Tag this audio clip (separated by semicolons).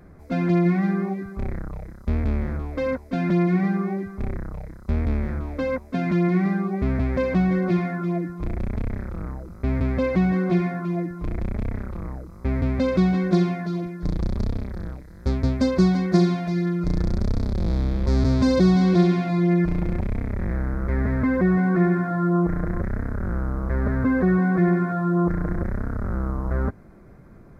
90-bpm; techno